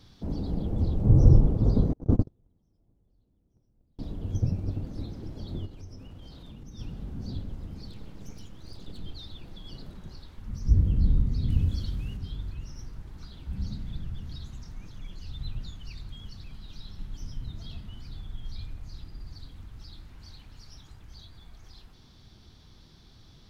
birds mild rain thunder rode NT1000
Mono recording with Rode NT1000. It's done indoors, by the window, with the window open, pointing outside. In the first plane you'll have birds (Portugal), then mild rain and some far away thunder. Some thunders are closer, pretty clear and loud. Be ware for some of my movement sounds, you may need to edit.